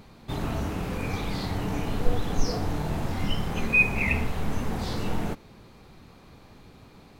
Suburban garden ambience in the summer